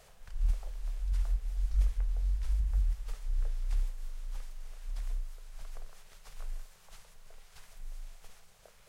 Footsteps on grass medium pace daytime outdoors
OWI, grass, outdoors, slow, place, lawn